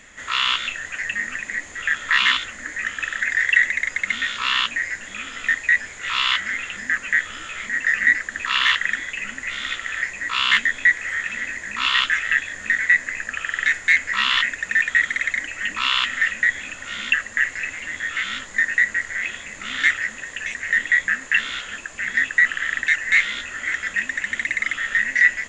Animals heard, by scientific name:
Boana bischoffi, Leptodactylus latrans, Scinax perereca, Sphaenorhynchus surdus